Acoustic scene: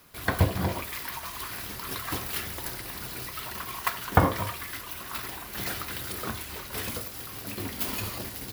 kitchen